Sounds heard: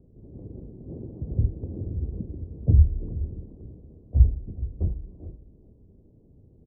footsteps